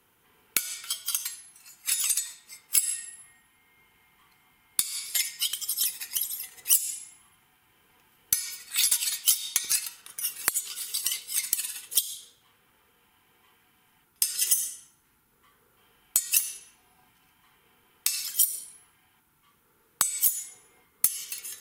Sword slides
Made with a table knife and a dagger